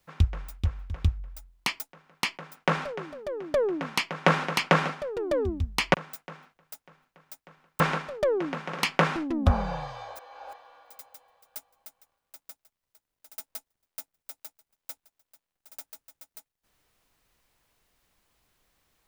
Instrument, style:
drum kit, hiphop